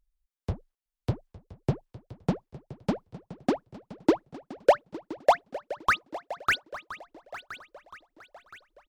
Synth Bubbles
Synthesized bubble sounds of ascending pitch, dry and rhythmically placed for easy chopping. Synth1 VST and compression / EQ used.
pop, bubbles